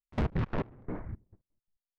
Standard explosion with a phaser
explosion, noise, phaser, white